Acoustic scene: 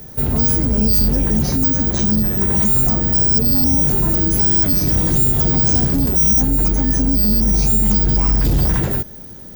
bus